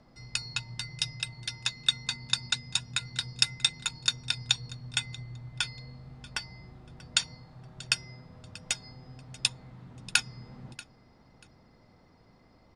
tin-can
The sound was created by smacking a metal fork against a sidewalk.
metal, tapping, tin, tin-can